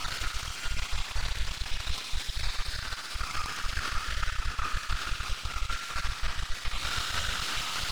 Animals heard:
American Crow, Blackburnian Warbler, Ovenbird, Pine Warbler, Red-eyed Vireo